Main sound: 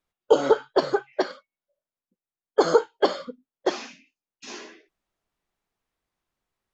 cough